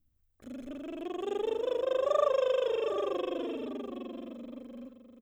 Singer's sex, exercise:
female, scales